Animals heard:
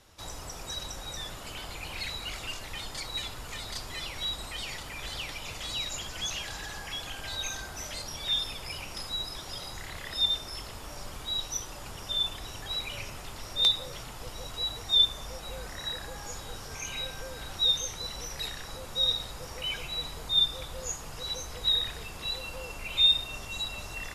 Red-eyed Dove, Rufous Chatterer, Sulphur-breasted Bushshrike